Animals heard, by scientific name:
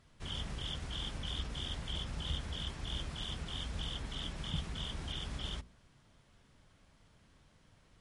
Velarifictorus micado